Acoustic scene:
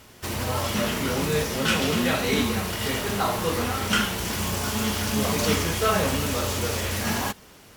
cafe